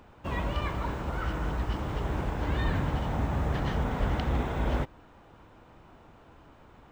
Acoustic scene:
residential area